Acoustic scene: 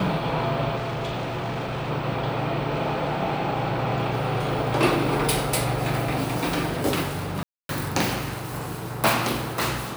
elevator